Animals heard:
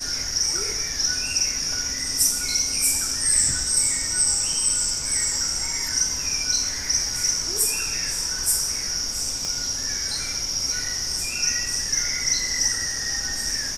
Amazonian Motmot, Black-faced Antthrush, Gray Antbird, Hauxwell's Thrush, Screaming Piha, White-throated Toucan